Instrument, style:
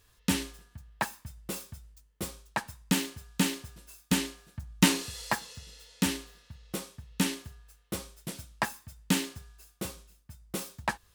drum kit, reggae